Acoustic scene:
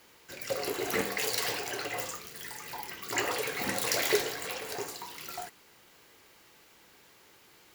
restroom